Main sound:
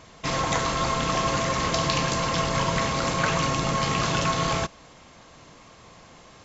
pump